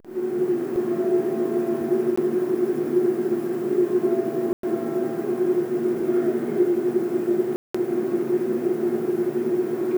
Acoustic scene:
subway